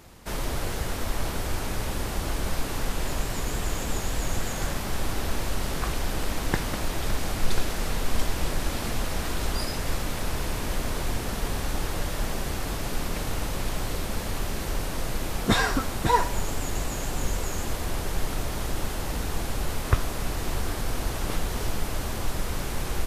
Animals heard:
Black-and-white Warbler